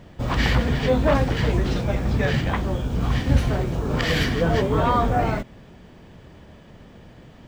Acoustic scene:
crowded indoor